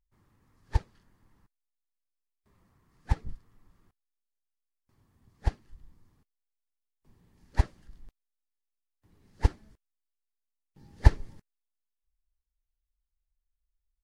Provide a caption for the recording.
Golf Swing
A golf driver being swung.
fast, golf, gust, movement, quick, swing, whoosh, wind